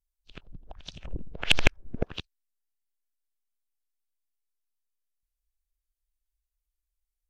belt sound revesed with phaser effect